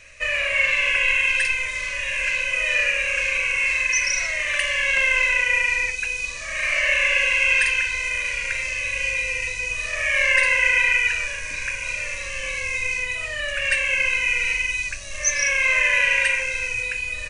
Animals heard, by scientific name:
Leptodactylus podicipinus, Physalaemus albonotatus